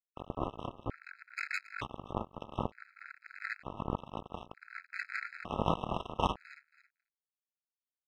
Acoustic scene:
elevator